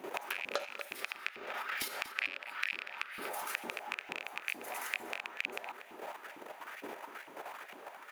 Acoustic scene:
kitchen